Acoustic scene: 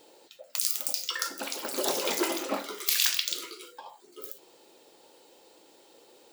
restroom